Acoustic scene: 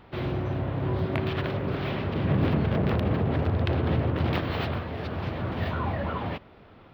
bus